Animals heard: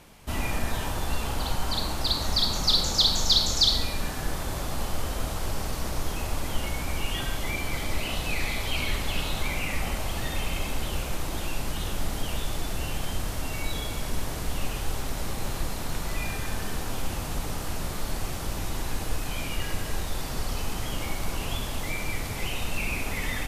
Black-capped Chickadee, Ovenbird, Rose-breasted Grosbeak, Scarlet Tanager, Wood Thrush